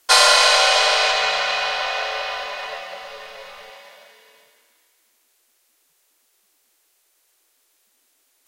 SkibaCustomHiHats1145Top1215BottomFootSplash
Sampled from custom-made 13.5 inch HiHat cymbals created by master cymbal smith Mike Skiba. The top cymbal weighs in at 1145 grams with the bottom weighing 1215 grams.This is a "foot splash" sound created by briefly closing and clashing the cymbals with the foot pedal, then allowing them to spring apart.
cymbal, skiba